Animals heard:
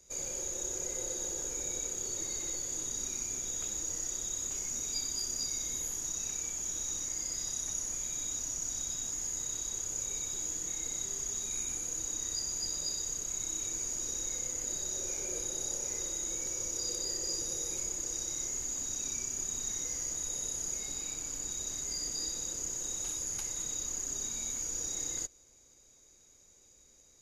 Hauxwell's Thrush, unidentified bird